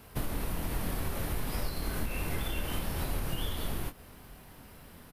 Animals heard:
Blue-headed Vireo, Hermit Thrush